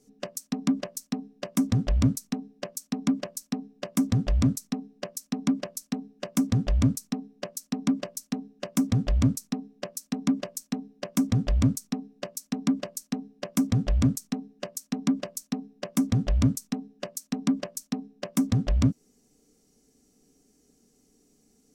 tabla - 100bpm
Tabla/Conga beat at 100bpm. Four bars. Created in Reason 2.5: generated in Redrum, so there isn't much feel, but combined with other percussion in this pack works sweetly.